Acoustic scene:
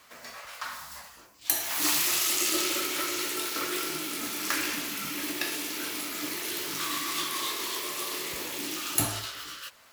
restroom